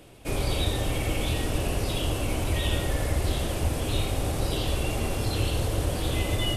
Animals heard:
Red-eyed Vireo, Wood Thrush